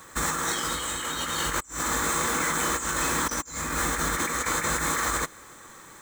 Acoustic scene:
park